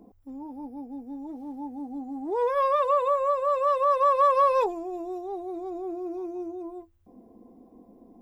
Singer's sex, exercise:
male, long tones